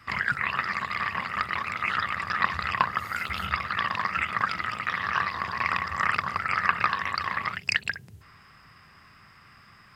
Under the tap
Sound of running/filling/dripping tap as recorded about 15 cm underwater below the surface of the water. Hydrophones were resting in the bottom of a metal sink.
drip, drop, foley, hydrophone, water, wet